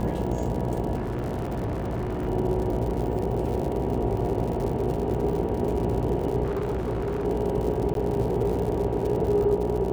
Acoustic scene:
subway